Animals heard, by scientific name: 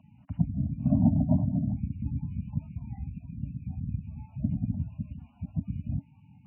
Cicada orni